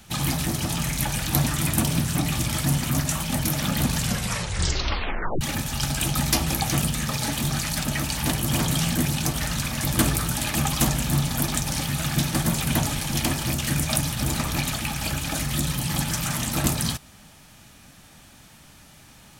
water run from tap faucet into large metal sink2 close
from, metal, faucet, sink, large, into, water, tap, run